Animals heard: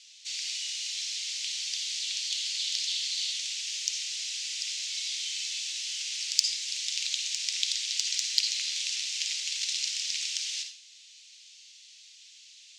Hermit Thrush, Ovenbird